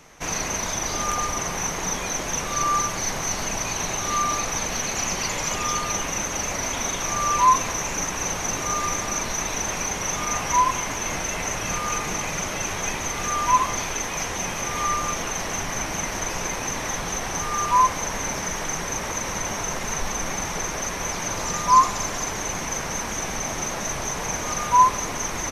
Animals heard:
Tropical Boubou